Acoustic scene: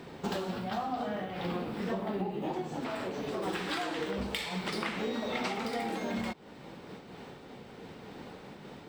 crowded indoor